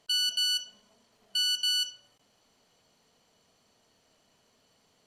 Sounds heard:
telephone, alarm